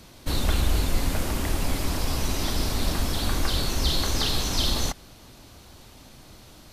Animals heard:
Black-throated Blue Warbler, Northern Parula, Ovenbird